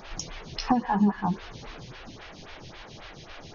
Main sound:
laughter